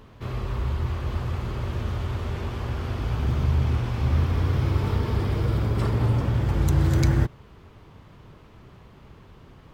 A freight train rolling past at a fairly high speed, with dinging warning bells from the RR crossing.